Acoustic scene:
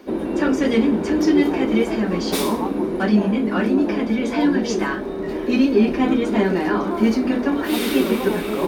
bus